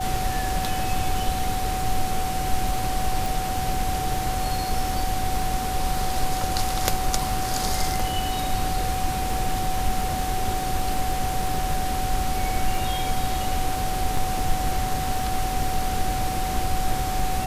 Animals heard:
Hermit Thrush